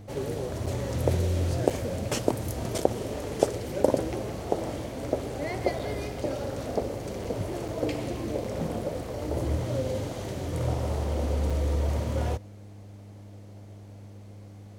Sveitsi, aukio kaupungissa / Switzerland, a square in a small town, footsteps, some people, distant hum of voices and a fountain
Pikkukaupungin toriaukio. Kaikuvaa, hieman etäistä sorinaa, välillä lähempänä puhetta ja askeleita, vaimeaa suihkulähteen solinaa.
Paikka/Place: Sveitsi / Switzerland / Luzern
Aika/Date: 01.01.1991